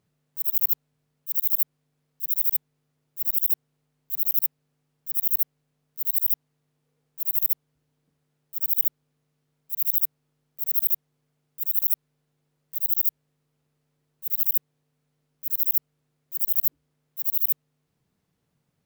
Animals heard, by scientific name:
Platycleis intermedia